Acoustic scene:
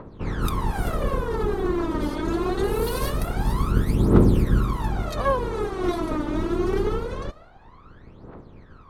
car